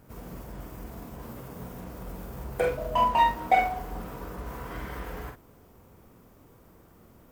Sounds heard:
phone ringing